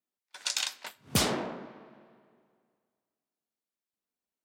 GASP Sniper Load and Fire 1
Sound FX for loading and firing a sniper rifle - variation 1.
Shot, FX, Weapon, Action, Sniper